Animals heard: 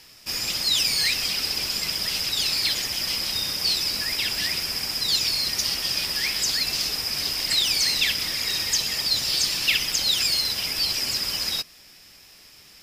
Rufous Chatterer